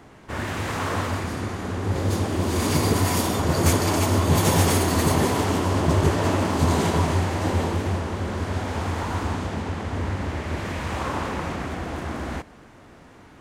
City ambient 01
town, field-recording, ambience, noise, ambient, city, traffic, stereo, street